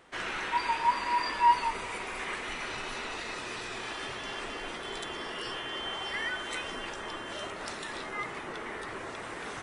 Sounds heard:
train, rail transport, vehicle